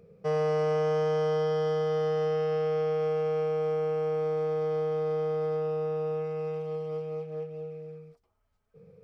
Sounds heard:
wind instrument and woodwind instrument, musical instrument, music